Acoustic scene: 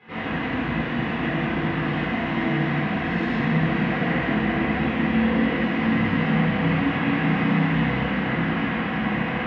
residential area